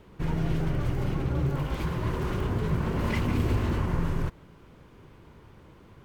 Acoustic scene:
bus